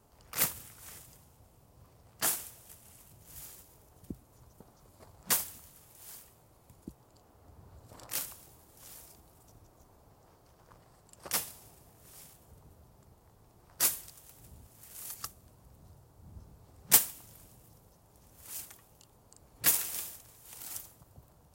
Hitting Tall Grass
Hitting tall dry grass with a stick. Might be useful for things falling on dry grass.
fall, feet, foot, footsteps, walk, walking